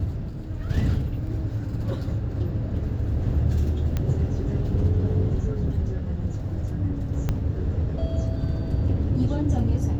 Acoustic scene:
bus